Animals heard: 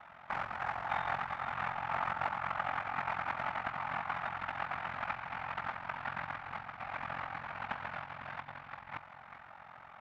Blue Jay